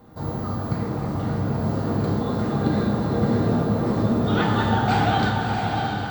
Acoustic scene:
park